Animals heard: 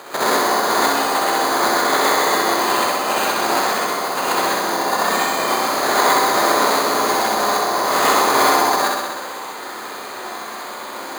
American Robin, Wood Thrush